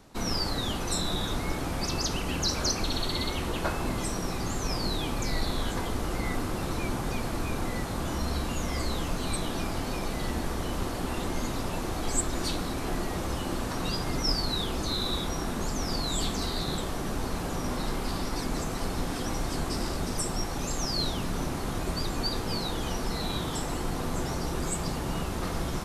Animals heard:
Rufous-collared Sparrow